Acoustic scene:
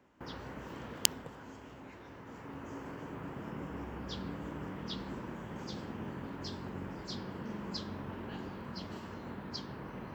residential area